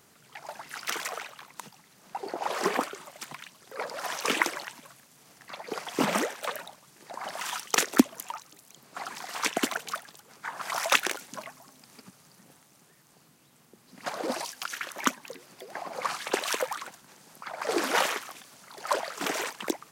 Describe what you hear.
wading a shallow pond / vadeando una laguna poco profunda
field-recording, nature, pond, water